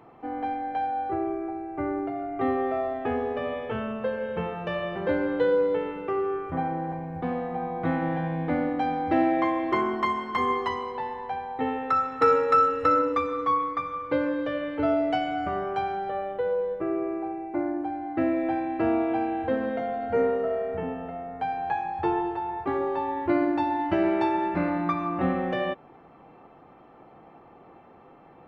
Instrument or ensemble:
solo piano